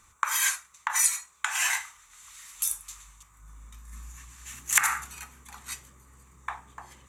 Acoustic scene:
kitchen